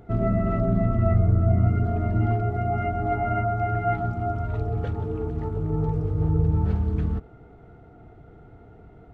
A slowly evolving, abstract soundscape, derived from field recordings and resonant, metallic sounds.